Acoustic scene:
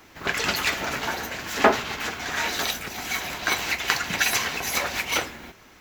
kitchen